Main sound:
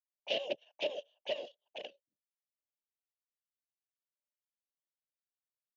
cough